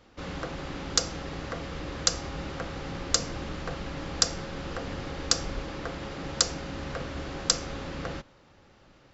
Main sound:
valve